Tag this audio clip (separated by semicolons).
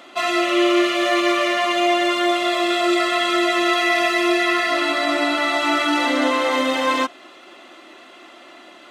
breakdown; adadgio; trance; strings